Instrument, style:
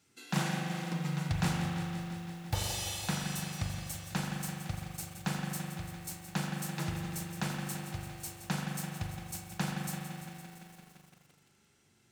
drum kit, jazz